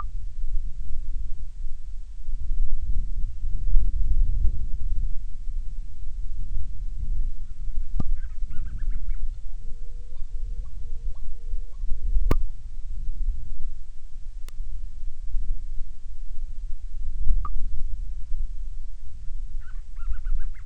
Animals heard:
Band-rumped Storm-Petrel, Hawaiian Petrel